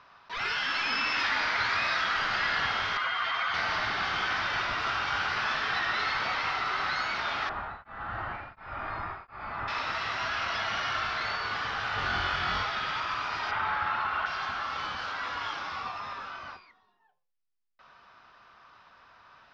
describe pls
Crowd Screaming
The scream used in Competition Karma.